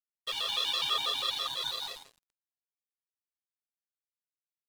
dragon roar big angry
Dragon sound created for a production of Shrek. Recorded and distorted the voice of the actress playing the dragon using Audacity.
angry, beast, big, creature, dragon, huge, monster, roar, vocalization